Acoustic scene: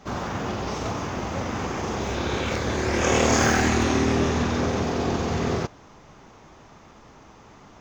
street